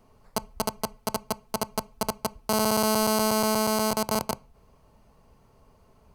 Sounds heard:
telephone, alarm